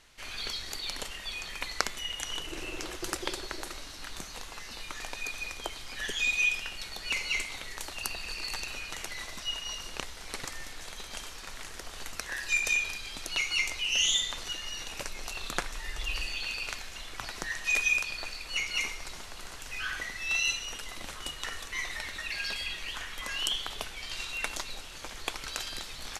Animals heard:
Apapane, Iiwi